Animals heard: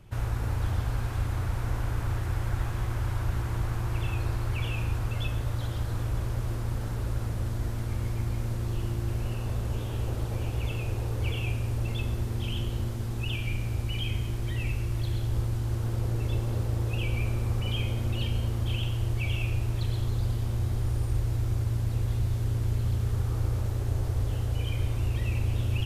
American Robin